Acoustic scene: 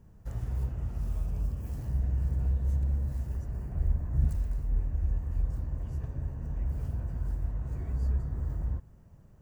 car